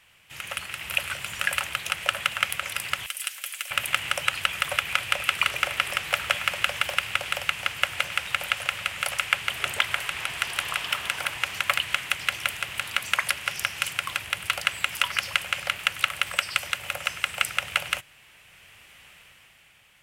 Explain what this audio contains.
The Sound of heavy rain pouring down a window.
ambience, dripping, field-recording, raindrops, drip, weather, drops, rain, rain-drops, pouring, window, raining, water